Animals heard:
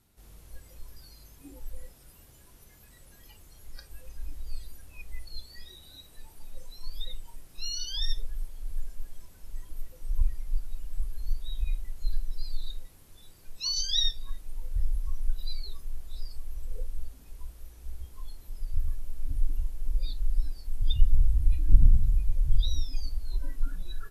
Hawaii Amakihi